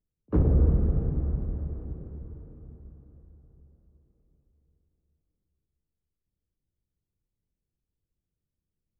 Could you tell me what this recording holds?
Cinematic Boom Impact Hit 2021
Boom, cinematic, design, film, hit, impact, tension